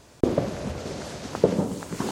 firework background 02
Ambient firework sounds